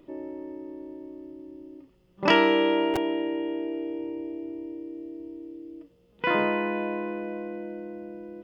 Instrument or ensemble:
electric guitar